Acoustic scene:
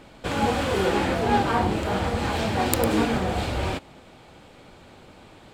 crowded indoor